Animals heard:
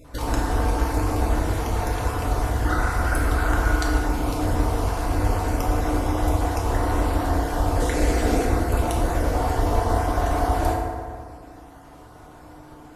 American Crow